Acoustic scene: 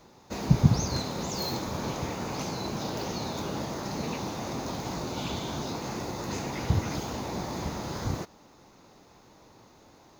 park